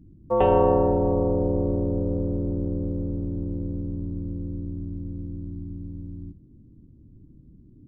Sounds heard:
doorbell, door, domestic sounds and home sounds, alarm